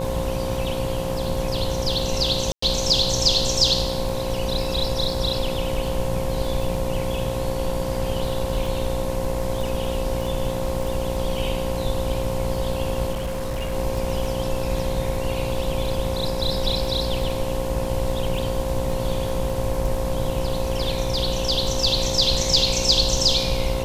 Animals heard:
Chestnut-sided Warbler, Eastern Wood pewee, Mourning Warbler, Ovenbird, Red-eyed Vireo, Rose-breasted Grosbeak